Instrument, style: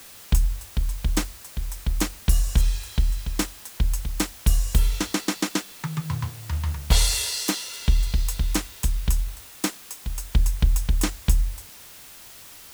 drum kit, hiphop